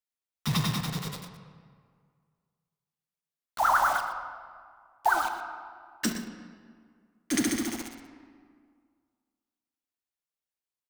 Cartoonish Dynamics
dynamics, noise, cartoon, cute, hits